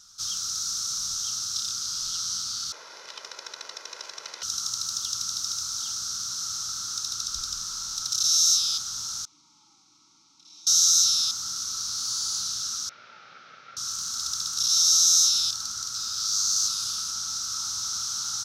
Cicadas24bit
A stereo recording of close, mid and far 17 year cicadas in the mid-atlantic US.
bugs, cicadas, locust